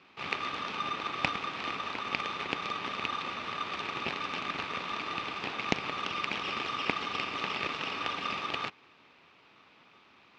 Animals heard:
Ovenbird